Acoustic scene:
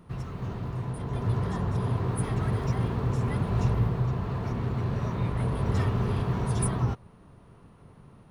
car